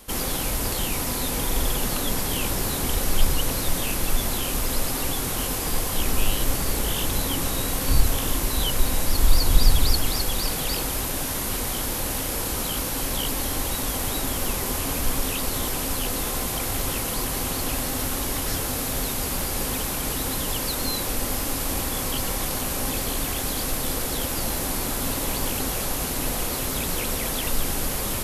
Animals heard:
Eurasian Skylark, Hawaii Amakihi